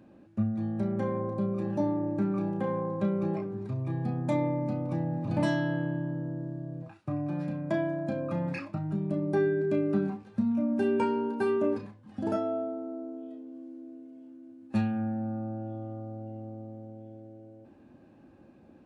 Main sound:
guitar